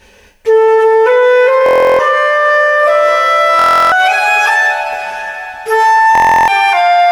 Part of the Good-sounds dataset of monophonic instrumental sounds.
instrument::flute
note::A
good-sounds-id::7031
mode::natural minor
Intentionally played as an example of bad-tempo-legato